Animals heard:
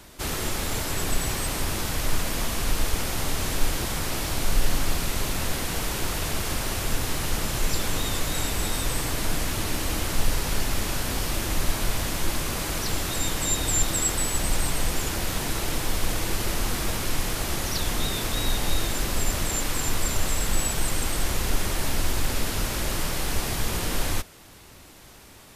Golden-crowned Kinglet, Mountain Chickadee